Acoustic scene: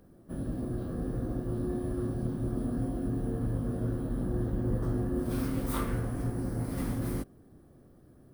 elevator